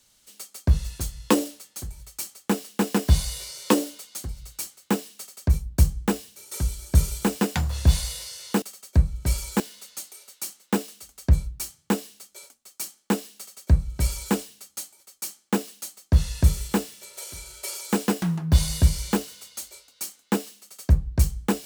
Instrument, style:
drum kit, rock